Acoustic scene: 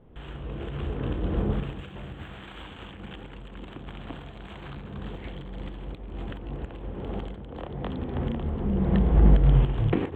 elevator